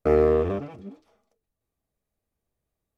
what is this
Baritone Ups eb2 v64
The third of the series of saxophone samples. The format is ready to use in sampletank but obviously can be imported to other samplers. The collection includes multiple articulations for a realistic performance.
sampled-instruments, vst, woodwind, baritone-sax, jazz, sax, saxophone